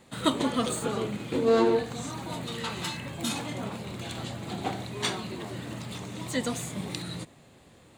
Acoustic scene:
crowded indoor